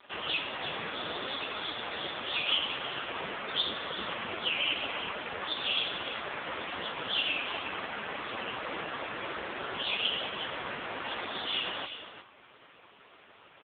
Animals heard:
Ovenbird, Red-eyed Vireo